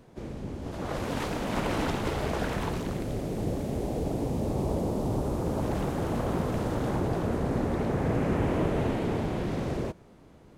Nighttime in the ocean of Manhattan Beach. Center channel is pointed to the east (ocean behind, beach in front), microphone is inches off the water. Waves break in the Ls / Rs, then roll through to the LCR and the sea foam fizzes. You’ll hear the water breaking around my calves in the LCR.
Credit Title: Sound Effects Recordist
Microphone: DPA 5100
Recorder: Zaxcom DEVA V
Channel Configuration (Film): L, C, R, Ls, Rs, LFE